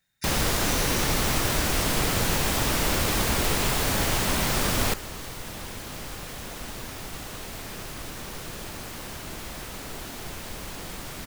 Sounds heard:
chime, bell